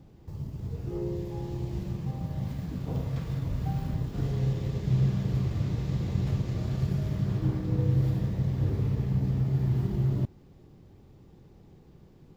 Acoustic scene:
elevator